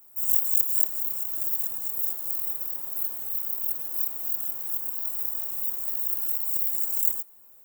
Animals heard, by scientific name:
Pseudochorthippus parallelus